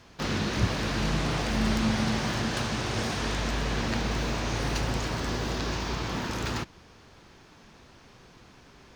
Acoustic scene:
residential area